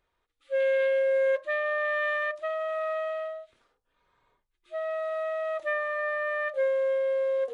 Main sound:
saxophone